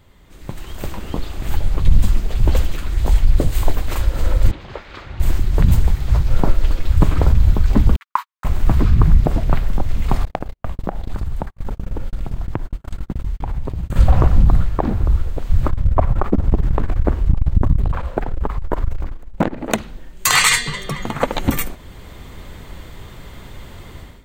Atmosphere on the "Horse Camp" in Hohenfelden near Erfurt (Horses, dogs and German conversation)
3d-recording, binaural, country, country-life, countryside, field-recording, horse-camp, horses, village